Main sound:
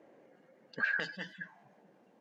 laughter